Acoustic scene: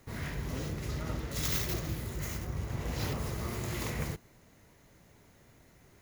street